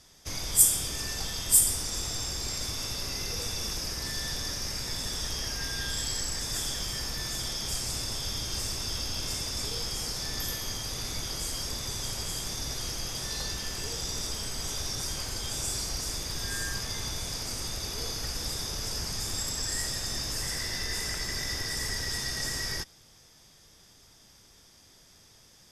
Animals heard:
Amazonian Motmot, Black-faced Antthrush, Buff-throated Woodcreeper